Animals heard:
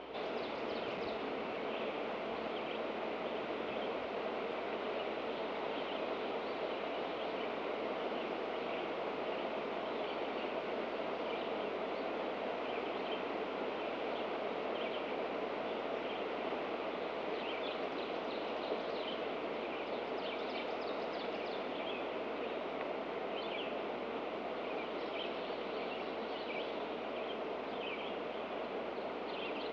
Ovenbird, Red-eyed Vireo